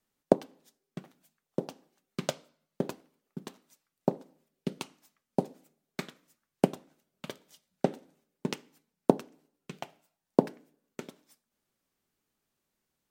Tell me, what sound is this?
01-15 Footsteps, Tile, Female Heels, Slow Pace
Female in heels walking on tile
female, flats, footsteps, heels, kitchen, linoleum, tile, walking